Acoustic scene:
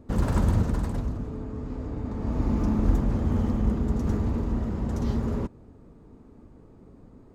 bus